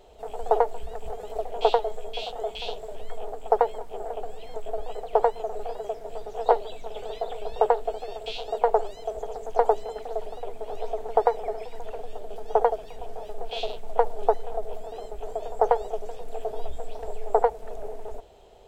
Pond Life
This was recorded at Lake Haridas in Fryers Forest, October 2010 after ten years of drought. Water at last! Listen closely and you can hear the dragon fly wings as they flutter past.
pond, Water, field-recording, australian, nature, insects, lake, birds, dragon-fly, atmos, Australia, frogs